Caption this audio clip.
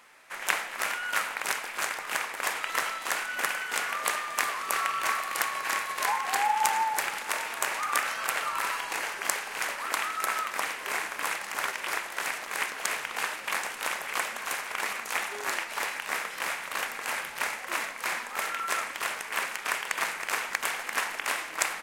Enthusiastic audience cheering at the end of a show, recorded in a medium sized theatre hall located in Rueil-Malmaison (suburb of Paris, France).
Recorded in November 2022 with a Centrance MixerFace R4R and PivoMic PM1 in AB position.
Fade in/out applied in Audacity.